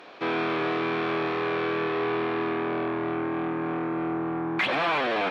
Heavy rock type of riff with the flange cranked and kicking into the hammer ons. Probably good for a beginning or transition when you need something heavy but not super heavy. Think arena rock in a way.